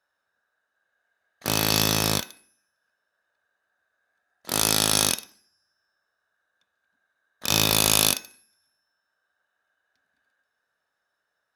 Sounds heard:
tools